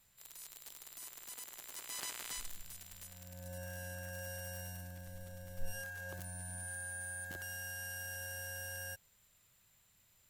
EMF macbook white unibody data transmission subtle with stereo flying glitches and high tones
This sound effect was recorded with high quality sound equipment and comes from a sound library called EMF which is pack of 216 high quality audio files with a total length of 378 minutes. In this library you'll find different sci-fi sound effects recorded with special microphones that changes electro-magnetic field into the sound.
designed, sound, zap, electric, field, transfer, magnetic, shock, electricity, 3, piercing, fiction, data, computer, laboratory, glitch, processing, effect, glitches, science, dual, transferring